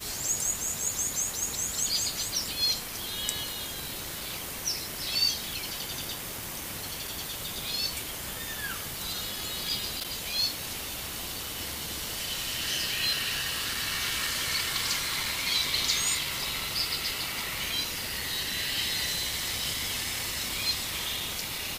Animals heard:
Gray-backed Camaroptera, Red-cheeked Cordonbleu